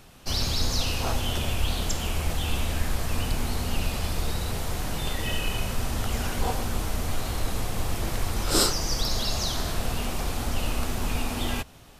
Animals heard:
American Robin, Chestnut-sided Warbler, Ovenbird, Wood Thrush